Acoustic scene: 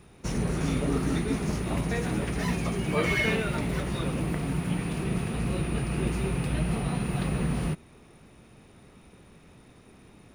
subway station